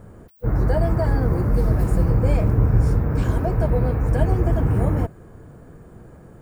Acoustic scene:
car